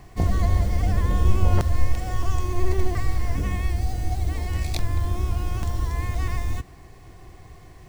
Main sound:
mosquito